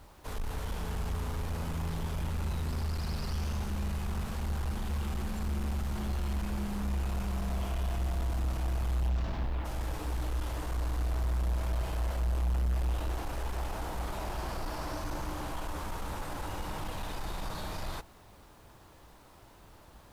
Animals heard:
Black-throated Blue Warbler, Ovenbird, Red-breasted Nuthatch, Red-eyed Vireo